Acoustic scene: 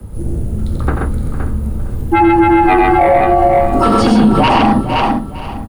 elevator